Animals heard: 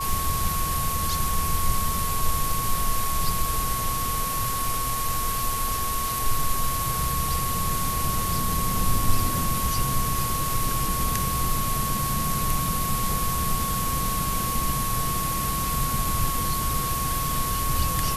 Hawaii Amakihi